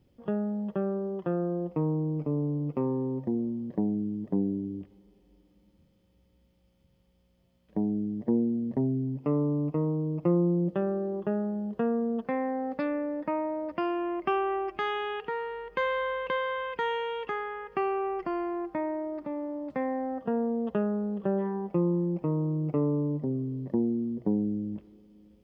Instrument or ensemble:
electric guitar